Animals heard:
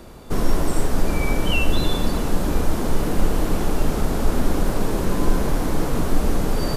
Hermit Thrush, White-throated Sparrow